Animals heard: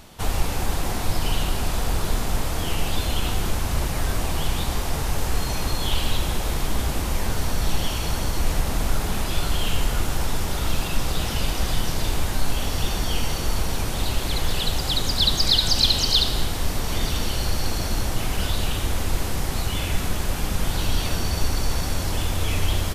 Black-throated Green Warbler, Dark-eyed Junco, Ovenbird, Red-eyed Vireo